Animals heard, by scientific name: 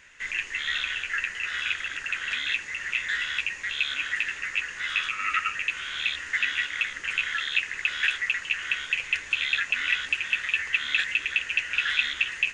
Boana bischoffi, Dendropsophus nahdereri, Leptodactylus latrans, Scinax perereca, Sphaenorhynchus surdus